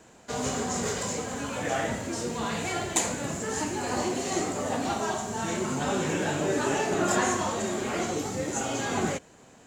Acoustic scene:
cafe